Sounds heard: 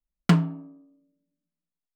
snare drum, drum, percussion, musical instrument, music